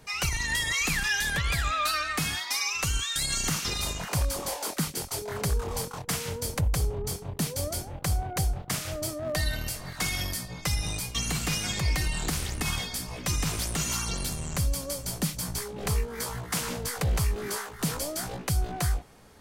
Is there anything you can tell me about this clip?
Yo Yo Yo, I made some nice hot Chicken Loop for ya'll on this chilly winter day. And I'm servin' it up at 92 BPM. So kick on back and enjoy.